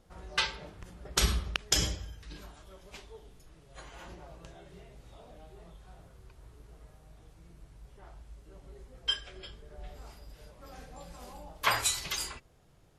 Cincel1WAV
A construccion worker hiting bricks with a chisel
bricks, chisel, construccion-worker